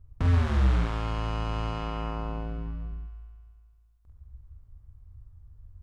Jungle Bass Hit A0
Jungle Bass [Instrument]
Bass, Instrument, Jungle